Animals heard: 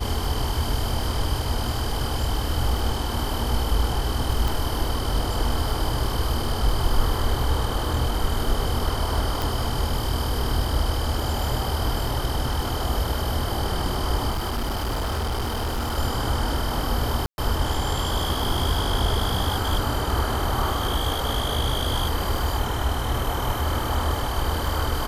Cedar Waxwing